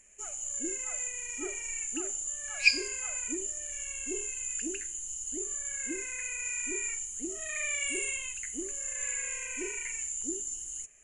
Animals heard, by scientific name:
Dendropsophus minutus, Leptodactylus labyrinthicus, Physalaemus albonotatus, Physalaemus cuvieri, Pithecopus azureus